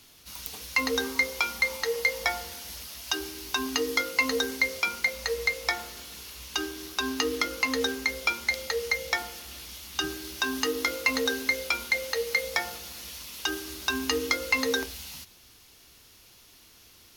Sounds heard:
phone ringing, running water